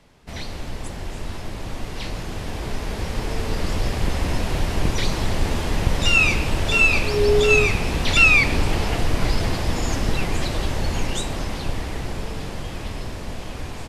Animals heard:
Black-headed Saltator, Brown Jay, Buff-throated Saltator, Rufous-capped Warbler